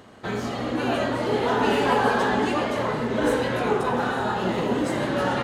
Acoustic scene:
crowded indoor